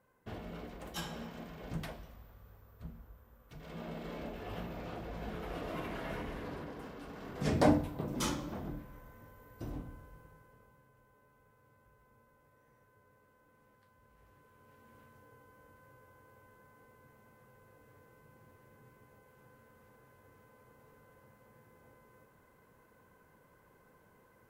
PB SFX ELEVADOR 02
Elevator sound recorded in Porto during a tv series shooting set between takes.
zoom f8
sennheiser MKH8060